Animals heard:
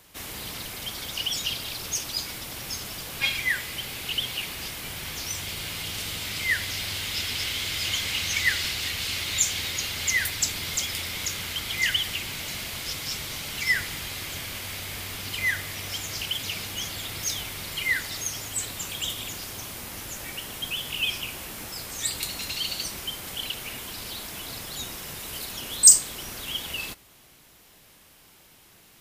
African Black-headed Oriole, Common Bulbul, Speckled Mousebird